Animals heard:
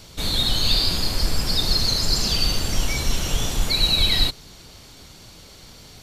Black-throated Blue Warbler, Chestnut-sided Warbler, Rose-breasted Grosbeak, Winter Wren